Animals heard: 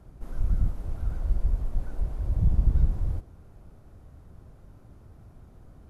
American Crow